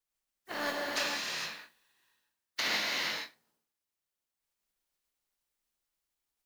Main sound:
sneeze